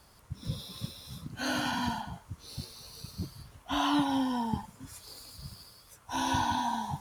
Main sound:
sigh